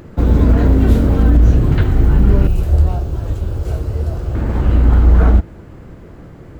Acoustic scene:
bus